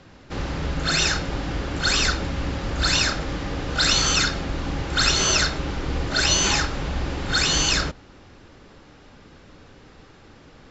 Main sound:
slide rail